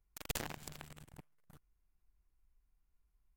Viral Noisse FX 07